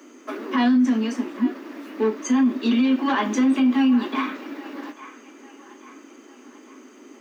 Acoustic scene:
bus